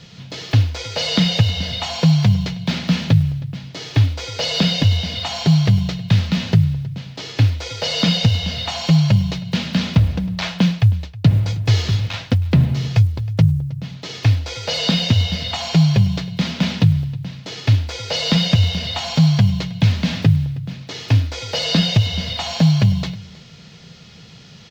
75 bpm Acoustic Distortied Attack loop 7
ATTACK LOOPZ 02 is a loop pack created using Waldorf Attack drum VSTi and applying various amp simulator (included with Cubase 5) effects on the loops. I used the Acoustic kit to create the loops and created 8 differently sequenced loops at 75 BPM of 8 measures 4/4 long. These loops can be used at 75 BPM, 112.5 BPM or 150 BPM and even 37.5 BPM. Other measures can also be tried out. The various effects are all quite distorted.
drumloop, 4, 75bpm